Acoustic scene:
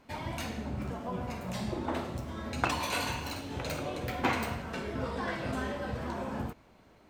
restaurant